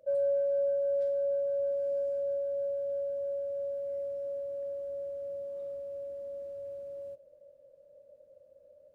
Semi tuned bell tones. All tones are derived from one bell.